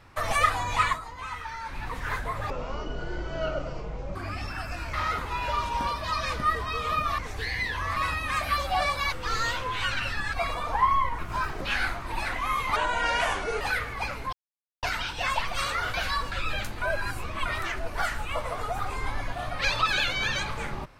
Children playing in a playground in Rome. I used Tascam DR05.